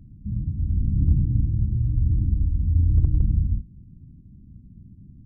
stone sample2 spear2
a stone sample (see the stone_on_stone sample pack) processed in SPEAR by prolonging, shifting, transforming the pitch and duplicating the partials
fx, low, processed, stone